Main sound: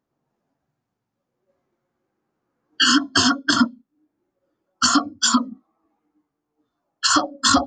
cough